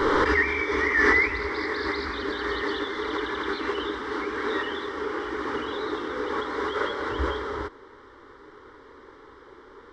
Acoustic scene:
park